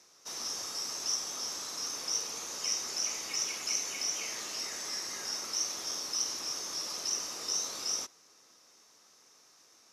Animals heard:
Blue-gray Saltator, White-winged Becard, unidentified bird